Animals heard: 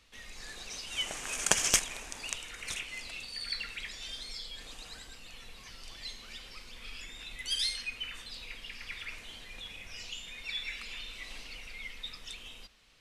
Apapane, Iiwi, Omao, Warbling White-eye